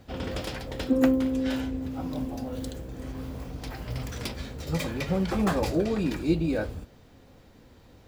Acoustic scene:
restaurant